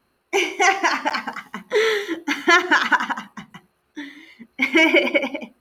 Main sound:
laughter